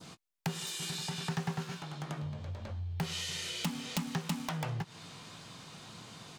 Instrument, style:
drum kit, neworleans